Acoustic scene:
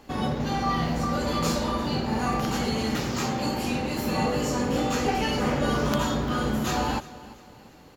cafe